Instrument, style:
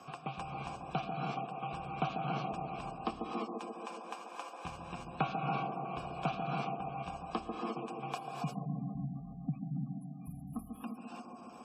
drum kit, funk